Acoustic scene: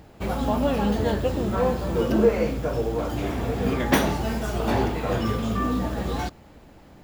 restaurant